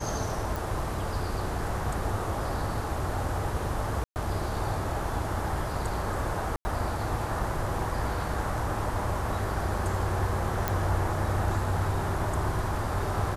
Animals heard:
Downy Woodpecker